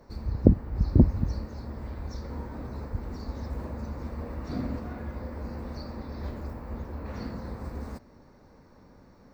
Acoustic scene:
residential area